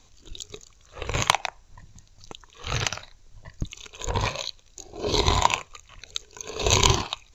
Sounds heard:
chewing and mastication